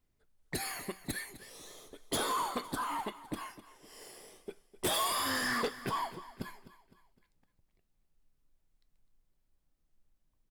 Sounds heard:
cough, respiratory sounds